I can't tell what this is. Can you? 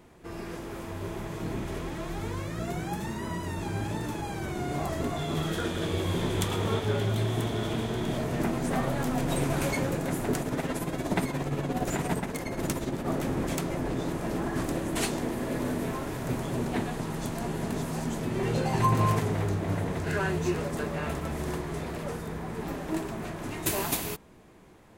short trip in a trolleybus 2
city-transport, ride, trolleybus